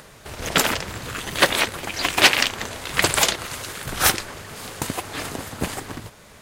Pebbles On Flat Beach
Walking over some pebbles laid down to stop erosion as I was leaving a beach. This recording is from the sand, over the pebbles and up some concrete steps. In the distance a small boat is motoring.
crunch, foot-steps, clink, walking, rocks, clunky, pebbles, clunk, gravel